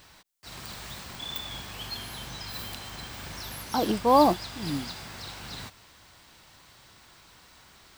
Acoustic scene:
park